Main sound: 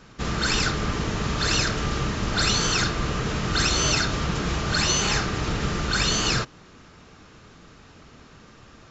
slide rail